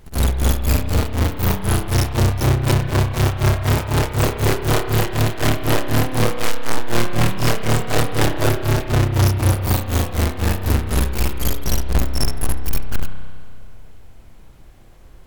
There's been a breach in the hackframe. Prepare to launch diagnostic security mi55iles.
machine, abstract, breach, electronic, glitchmachine, droid, distorted, hack, click, crunchy